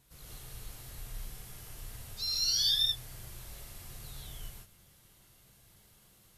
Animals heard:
Eurasian Skylark, Hawaii Amakihi